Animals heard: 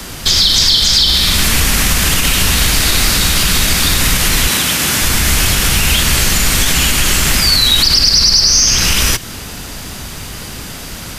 Black-throated Blue Warbler, Black-throated Green Warbler, Blackburnian Warbler, Ovenbird, Red-eyed Vireo